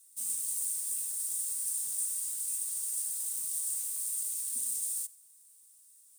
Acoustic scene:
restroom